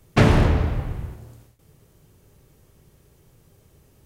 BRAAMS HIT - 2
braams, cinematic, dramatic